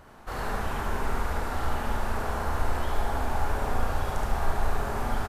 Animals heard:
Red-eyed Vireo